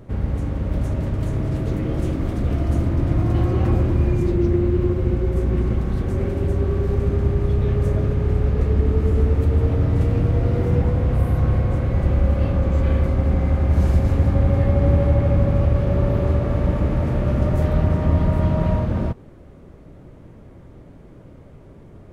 Bus on Freeway
Not so interesting, but may prove useful for someone. Sound of a diesel bus on the freeway. Lots of gearbox whine in this one. Bus slows for roundabouts. Max speed ~ 80 km/hr. Recording chain: Panasonic WM61-A home made binaurals - Edirol R09HR recorder.
passengers, gearbox, engine, accelerate, transport, gears, highway, motorway, bus, whine, road, motor, freeway, sunbus, palm-cove-cairns, coasting, decelerate